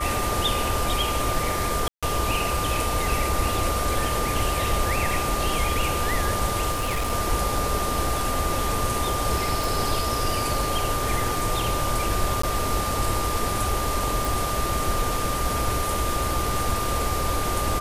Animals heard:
American Robin, Black-headed Grosbeak, Orange-crowned Warbler